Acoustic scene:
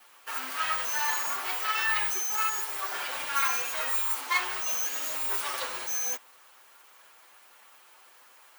cafe